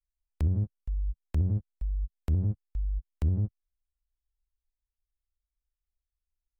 I made a track called Simple way to Rock, and i want to share the bass of that project, could be good to another producers or deejays
Bass, Vodka, Tech, Beatz, Minimal